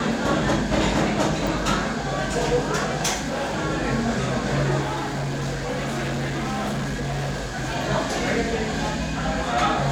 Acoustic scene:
crowded indoor